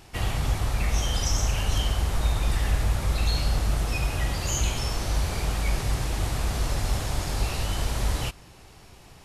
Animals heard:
Gray Catbird